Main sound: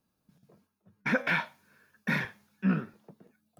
throat clearing